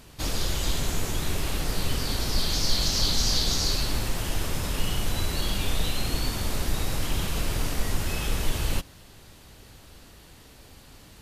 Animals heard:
Blackburnian Warbler, Eastern Wood pewee, Ovenbird, Red-eyed Vireo